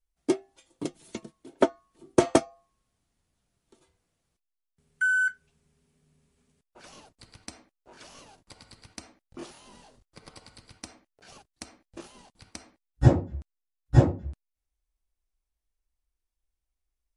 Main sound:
beep or bleep